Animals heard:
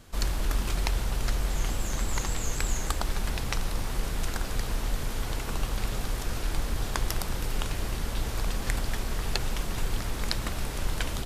Black-and-white Warbler